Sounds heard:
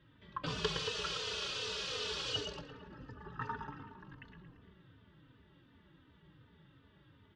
sink (filling or washing), water tap and faucet, domestic sounds and home sounds